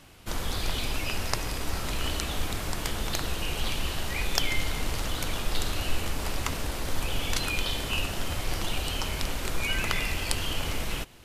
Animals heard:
American Crow, American Robin, Red-eyed Vireo, Wood Thrush, Yellow-rumped Warbler